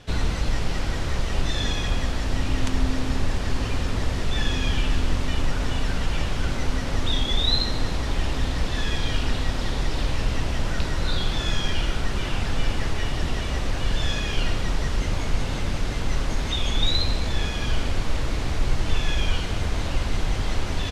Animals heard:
Blue Jay, Eastern Wood pewee, Red-breasted Nuthatch, Unknown